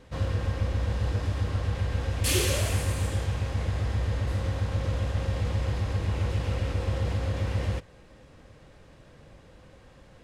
Part of the Dallas/Toulon Soundscape Exchange Project
Date: 1-25-2011
Location: Dallas, Union Station near tracks
Temporal Density: 3
Polyphonic Density: 3
Busyness: 4
Chaos: 4